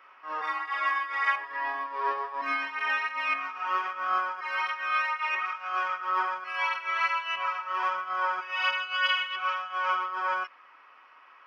newageisz tadeusz maszewski
Piece of sound production made by my student Tadeusz Maszewski. He paricipates in Ethnological Workshops. Anthropology of sound that I conduct in the Department of Ethnology and Cultural Ethnology at AMU in Poznań.